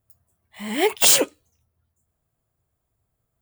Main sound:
sneeze